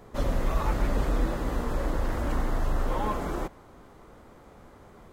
Recorded on a summer night with my Roland R-26 (positioned by the open windows facing out onto Grøndlandsleiret).